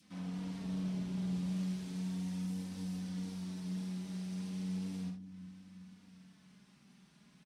Imitation of distorted bass sound using mouth